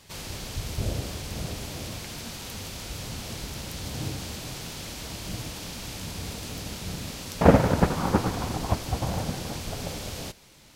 Recorded with my old Zoom H2 in my backyard. 10:00 pm 10/07/2014